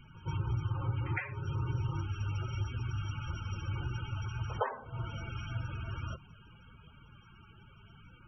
gas boiler start stop 02
Stereo recording of a gas boiler starting (2). First there is turned a rotary switch connected to some relay. Then gas ignition is heard and after that boiler is doing its work. Some switches are heard when it's running as well.
The Boiler is switched off in a minute approx. and then it makes some noises during getting cold. Unprocessed. Recorded with Sony PCM-D50, built-in mics.
binaural, boiler-room, combustion, drone, heating, hiss, ignition, mechanical, noise, rotary-switch, switch, switch-on, unprocessed